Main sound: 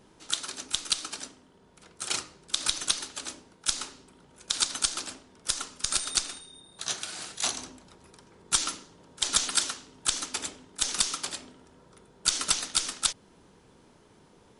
bell